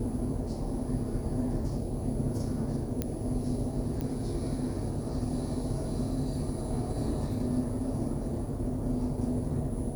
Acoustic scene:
elevator